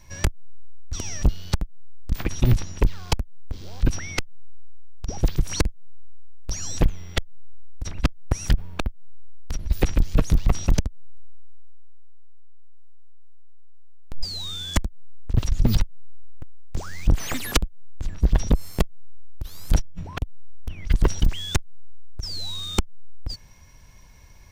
A sequence of crazy radio scratching, plenty of nice sequences can be derived from this baby if you look hard enough :)
scratching, radio, weird, soundscapes, pad, sequence